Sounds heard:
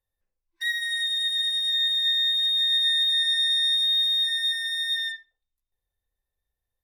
wind instrument and woodwind instrument, musical instrument, music